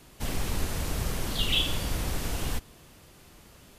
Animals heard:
Red-eyed Vireo